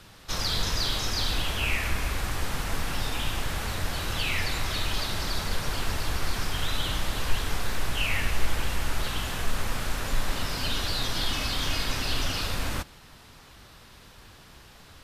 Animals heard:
Ovenbird, Red-eyed Vireo, Veery